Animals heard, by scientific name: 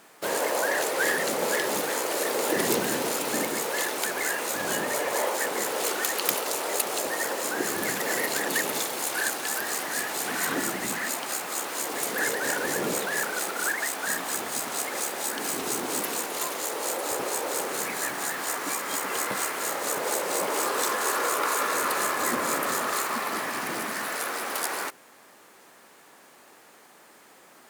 Chorthippus vagans